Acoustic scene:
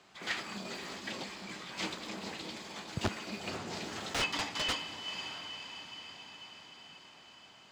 kitchen